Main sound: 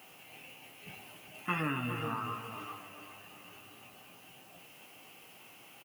sigh